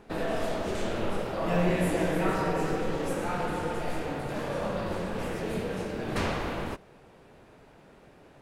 UCL Flaxman Gallery
Field recording in the refurbished Flaxman Gallery. Recorded 29 November, 2012 in stereo on Zoom H4N.